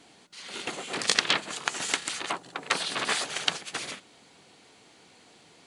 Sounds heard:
tearing